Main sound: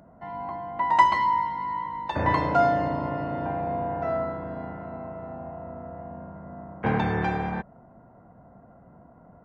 piano